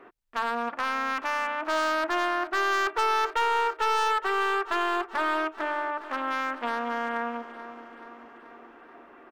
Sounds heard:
trumpet, brass instrument, musical instrument, music